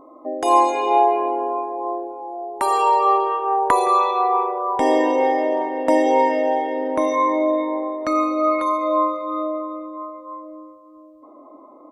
A chord progression in C minor made on LMMS, played on bells put through phasing and delay. If you make music using this, please leave a link under this post.
bells, reverb, ringing, echo